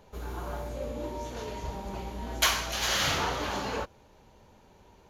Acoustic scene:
cafe